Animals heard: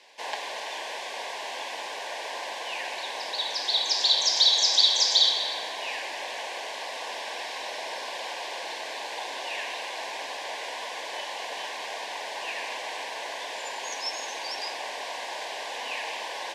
Brown Creeper, Dark-eyed Junco, Ovenbird, Veery